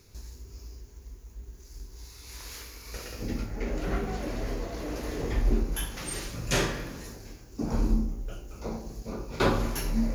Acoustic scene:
elevator